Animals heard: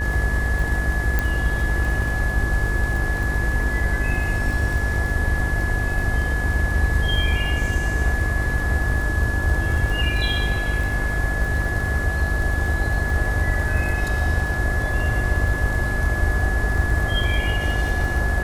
Wood Thrush